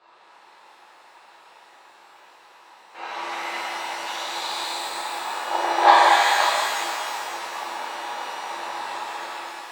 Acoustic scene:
elevator